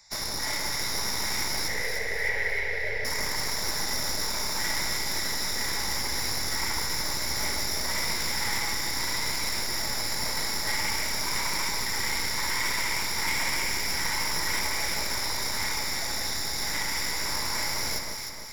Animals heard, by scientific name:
Boana albopunctata, Boana lundii, Physalaemus cuvieri